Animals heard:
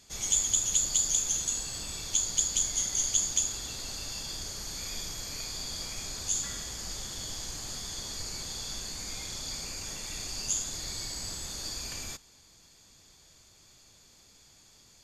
Hauxwell's Thrush, unidentified bird